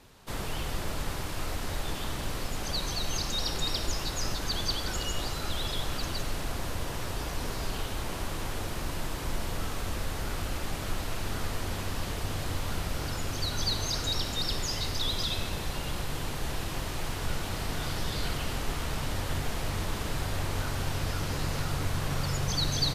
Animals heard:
Hermit Thrush, Indigo Bunting, Mourning Warbler, Red-eyed Vireo